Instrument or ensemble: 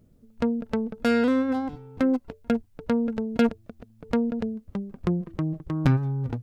acoustic guitar